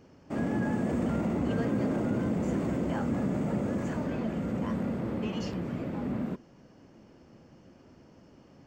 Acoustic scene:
subway